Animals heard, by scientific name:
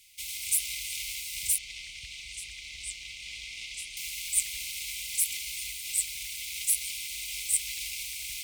Eupholidoptera schmidti